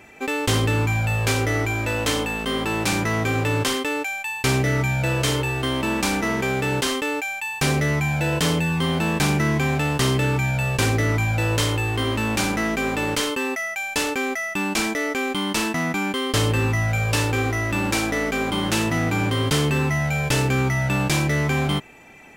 Pixel Song #21
Music, Pixel, Short